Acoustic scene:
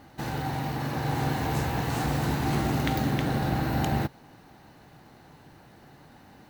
elevator